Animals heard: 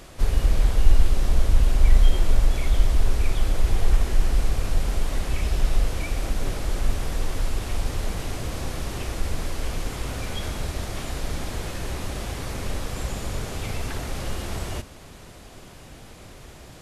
Gray Catbird